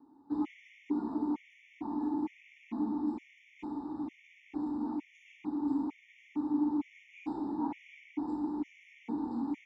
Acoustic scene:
subway station